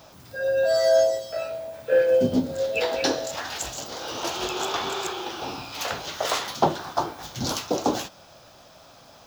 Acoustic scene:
elevator